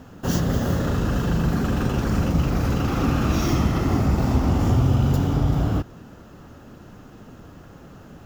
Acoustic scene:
residential area